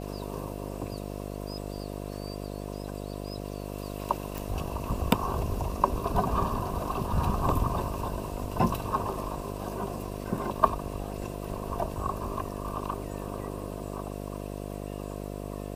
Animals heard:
Cinnamon-chested Bee-eater